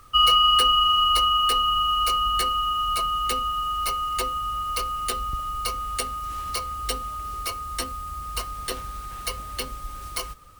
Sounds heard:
clock, mechanisms